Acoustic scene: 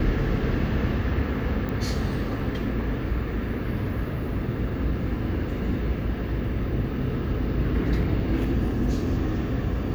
street